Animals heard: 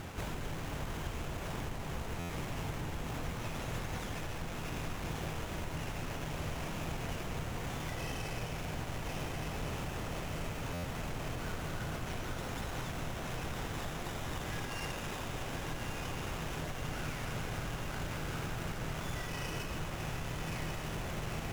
American Crow, American Robin, Blackburnian Warbler, Blue-headed Vireo, Chestnut-sided Warbler, Ovenbird, Veery, Wood Thrush